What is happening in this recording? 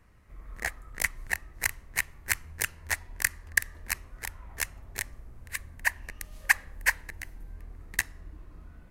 mySound AMSP 02
Sounds from objects that are beloved to the participant pupils at the Ausiàs March school, Barcelona. The source of the sounds has to be guessed.
AusiasMarch, Barcelona, CityRings, mySound, Spain